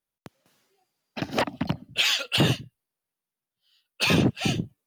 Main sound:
cough